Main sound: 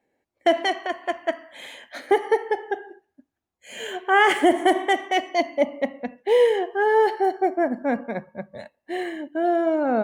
laughter